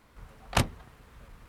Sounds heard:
car, motor vehicle (road), vehicle